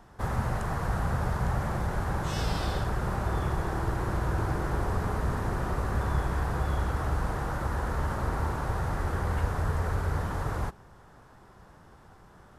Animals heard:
Blue Jay, Gray Catbird